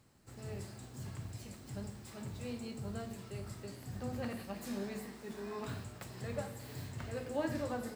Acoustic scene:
cafe